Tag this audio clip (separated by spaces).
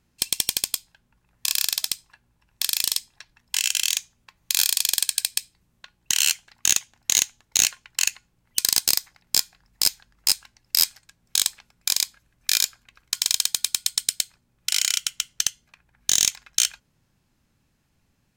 clicks dial dial-turning plastic squeeky-knob toy winding